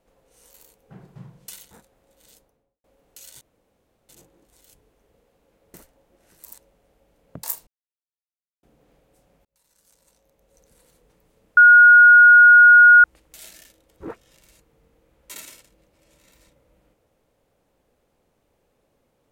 I repeatedly dropped a small chain on different surfaces.